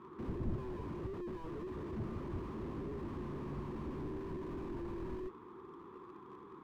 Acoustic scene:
residential area